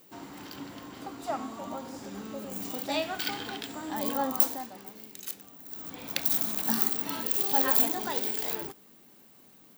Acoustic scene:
cafe